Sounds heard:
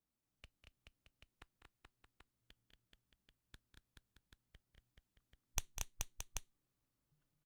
hands